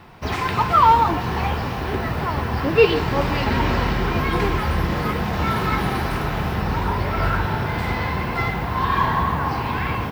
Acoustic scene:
residential area